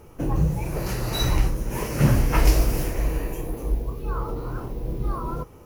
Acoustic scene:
elevator